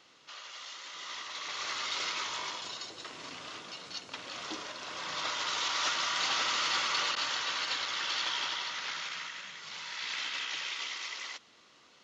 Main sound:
lawn mower